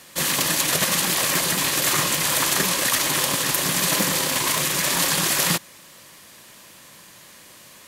Recorded early September 2016, midnight, Kashiwa, Japan. Equipment: Zoom H2N on MS stereo mode.
close-up, flow, Japan, Kashiwa, put, stereo, stream, streaming, town, village, water